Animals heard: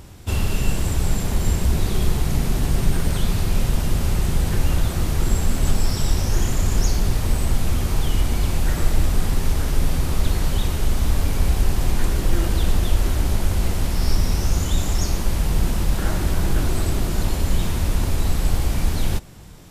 Blue-headed Vireo, Golden-crowned Kinglet, Northern Parula, Red-eyed Vireo, Red-winged Blackbird